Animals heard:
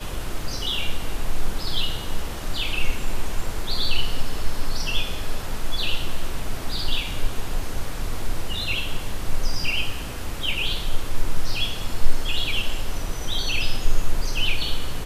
Black-throated Green Warbler, Blackburnian Warbler, Pine Warbler, Red-eyed Vireo